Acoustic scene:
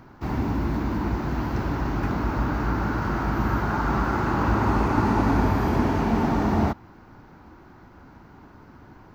street